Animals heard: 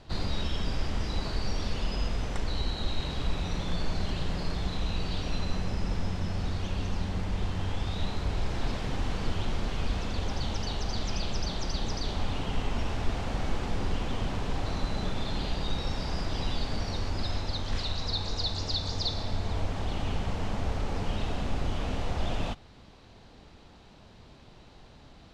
Chestnut-sided Warbler, Eastern Wood pewee, Ovenbird, Red-eyed Vireo, Winter Wren